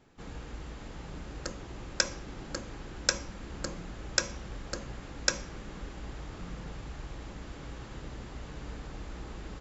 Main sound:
valve